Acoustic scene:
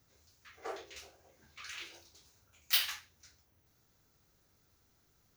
restroom